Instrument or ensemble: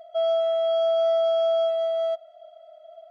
baroque alto recorder